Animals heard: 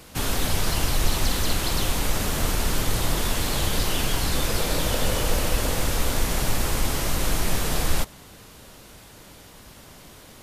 Northern Waterthrush, Purple Finch